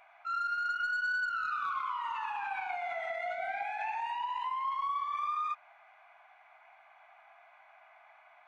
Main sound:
siren